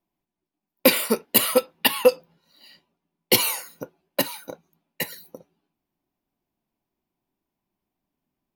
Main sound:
cough